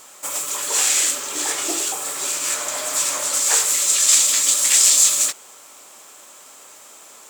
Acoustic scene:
restroom